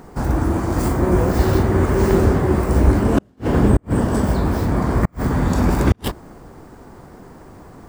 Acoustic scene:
residential area